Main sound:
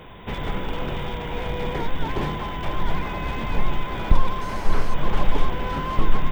mosquito